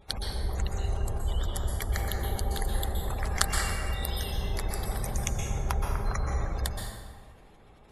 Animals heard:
Blue-headed Vireo, Northern Cardinal, Wood Thrush